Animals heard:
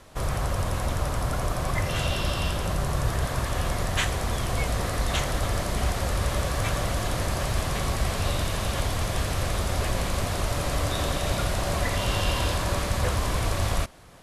Common Grackle, Red-winged Blackbird